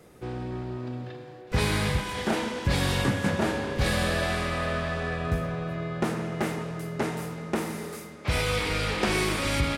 Indie Punk Instrumental
Generic Indie band instrumental with very long guitar intro